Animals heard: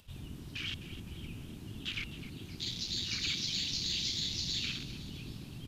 Ovenbird, Red-eyed Vireo